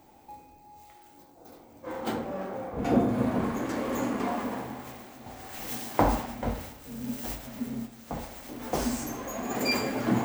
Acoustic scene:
elevator